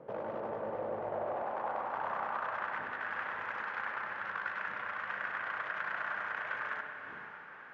Top Fuel 4 - Santa Pod (C)
Recorded using a Sony PCM-D50 at Santa Pod raceway in the UK.
Motor-Racing, Dragster, Race, Drag-Racing